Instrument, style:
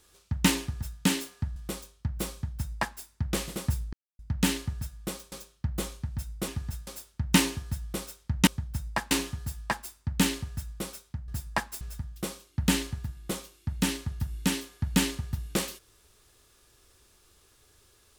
drum kit, rock